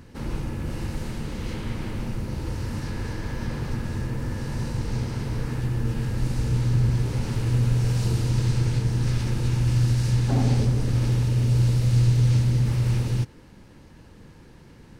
Binaural field-recording of the noise generated by a wind turbine. Beyond the aerodynamic noise, some other metallic noises can be heard.